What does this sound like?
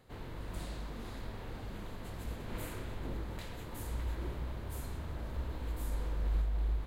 Euston - Welcome Collection Museum (History of Medicine + Madness and Modernity)
soundscape, ambiance, london, background-sound, city, general-noise, ambient, atmosphere, field-recording, ambience